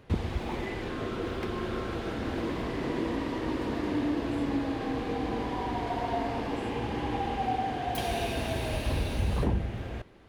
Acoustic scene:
subway station